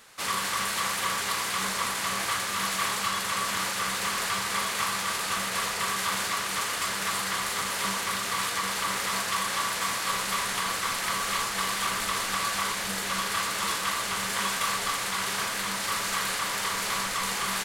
Ambi at the inside of a modern windmill with elevator going up and down.